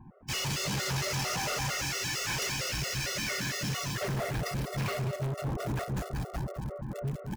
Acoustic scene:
restroom